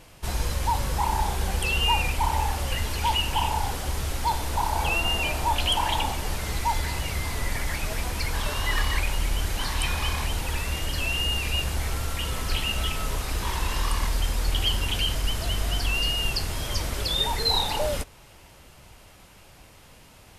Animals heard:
Blue-naped Mousebird, White-browed Robin-Chat